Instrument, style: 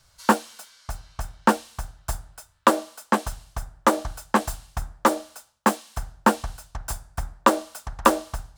drum kit, rock